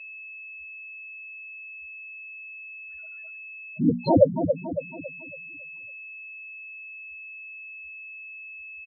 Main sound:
sneeze